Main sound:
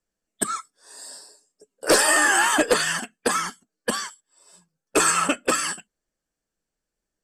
cough